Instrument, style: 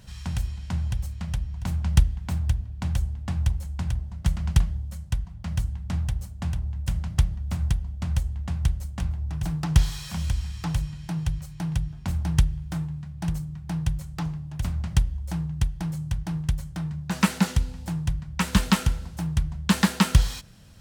drum kit, jazz